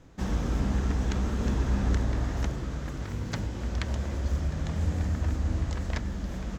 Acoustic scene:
street